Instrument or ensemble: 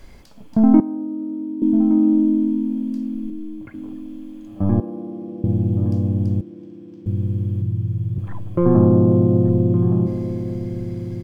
electric guitar